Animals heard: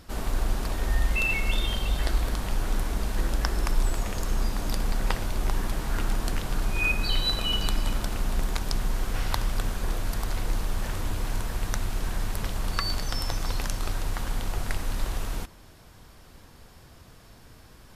Hermit Thrush